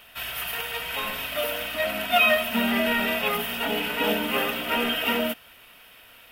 Content warning
This is an old gramophone with a 78rpm vinyl-record. The sounds include the winding-up, the placement of the needle, crackle-noise and other surface sounds of the vinyl, lifted-up needle and the sound of the vinyl record-player stopping.
Recorded in stereo on a Zoom H4 handheld recorder.
warm-vinyl, crackle, vinyl, surface-noise, gramophone, record, gramophone-noise, hiss